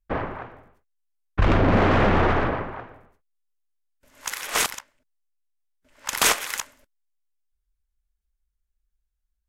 Truck crash with metal crunch. Created with explosion sound created from a pool splash and a can crunch (both sounds are included separately).
Recorded with Zoom H5 with XY capsule and pool sound captured with Oktava MC-012 onto the Zoom H5.
crash, explosion, accident, vehicle